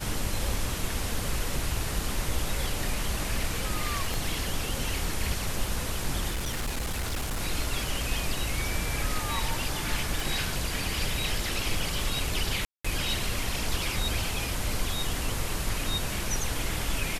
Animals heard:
Pygmy Batis